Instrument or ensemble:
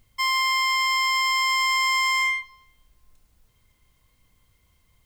accordion